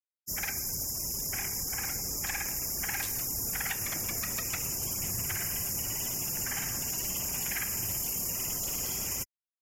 Oakwood swamp autumn boardwalk ambiance SEPTEMBER 23 2022
Here is a recording taken from a boardwalk running through a swamp in Jackson county Illinois. Recorded on Friday September 23 2022 as the season of autumn begins to stir. By now the neo-tropical warblers and other migrants are gone. Leaving the woodpeckers and blue jays and crows. A reflective ambiance of a now dry swamp, slowing down awaiting the arrival of full-on autumn, then winter.
You hear the wind sifting through the branches of the oaks, and hickories and maples, the chattering of woodpeckers, and, since this is the time of year of the harvest, you hear the often dropping of acorns, and hickory nuts, and pieces of hickory nuts and acorns, as the squirrels 30 feet above the swamp get sloppy with their lunch.
Equipment: Zoom F4
Microphones: Neumann KM 184
Rode NT5
Sennheiser MKH 8070
Autumn, swamp, melancholy, nature